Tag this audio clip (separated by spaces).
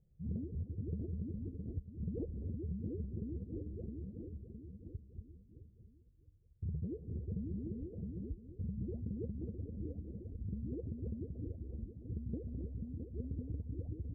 Poison videogame Bubbles